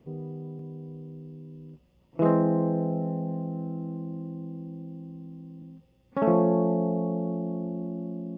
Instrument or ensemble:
electric guitar